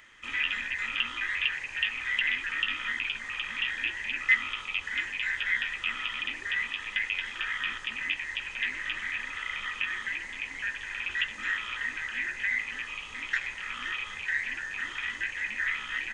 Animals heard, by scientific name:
Boana bischoffi, Leptodactylus latrans, Scinax perereca, Sphaenorhynchus surdus